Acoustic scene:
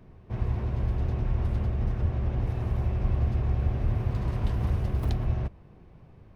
car